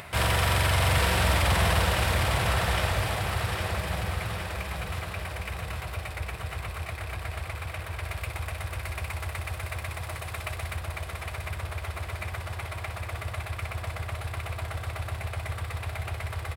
A Catarpillar recorded closely with a Zoom H4N internal Mic plus Sanken CS-3